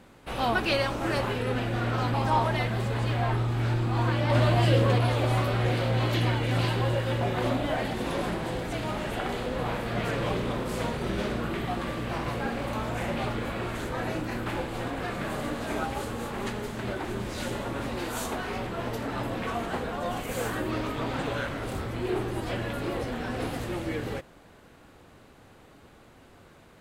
I wandered through the Chinatown Centre Mall in Toronto, Canada. The recording stops a bit early because I accidentally pulled the wire out the the recorder.Recorded with Sound Professional in-ear binaural mics into Zoom H4.
binaural, canada, chinatown, crowd, field-recording, geotagged, inside, mall, people, phonography, shopping, toronto